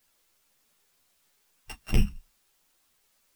Foley Opening & Closing Bedroom Door
bedroom, camera, can, car, common, door, film, foley, foot, garage, house, household, jump, kodak, light, step, switch, trash, trash-can